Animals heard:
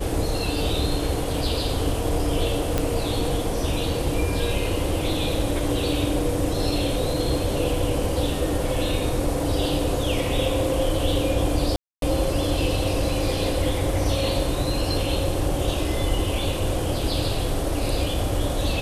Eastern Wood-Pewee, Ovenbird, Red-eyed Vireo, Wood Thrush